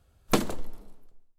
snd ImpactSmallWall02
metal impact of a wheelchair with wall, recorded with a TASCAM DR100